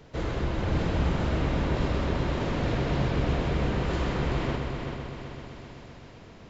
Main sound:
fan